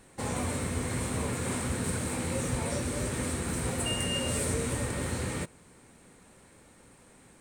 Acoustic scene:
subway station